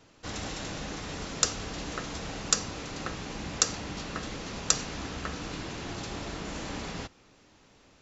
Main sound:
valve